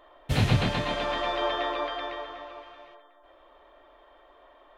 Victory Sound 1
Created this for a video game I'm developing with a bunch of friends. Hopefully someone else will be able to make use of it for a game or something as well!
Produced with Ableton.
orchestral-victory-sound, success, victorious, victory, victory-sound, video-game, video-game-victory-sound, win-sound-effect